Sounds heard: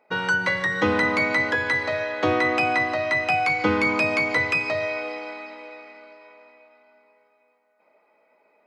piano, keyboard (musical), musical instrument, music